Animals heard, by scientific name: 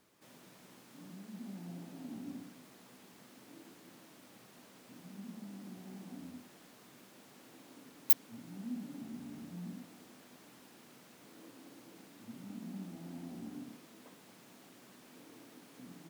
Odontura aspericauda